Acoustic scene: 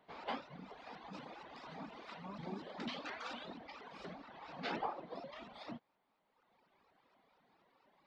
cafe